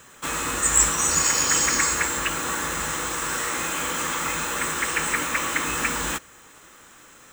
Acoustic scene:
park